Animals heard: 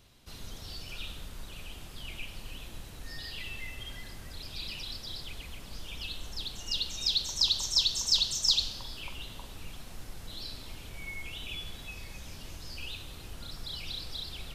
American Crow, Hermit Thrush, Mourning Warbler, Ovenbird, Red-eyed Vireo, Yellow-bellied Sapsucker